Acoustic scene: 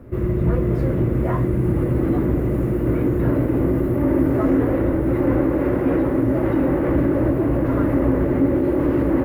subway